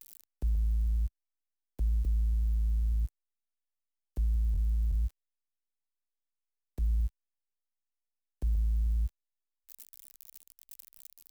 PHAT SUB BASS
Wobbles, LFO, bass